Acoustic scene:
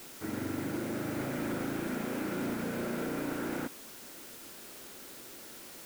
residential area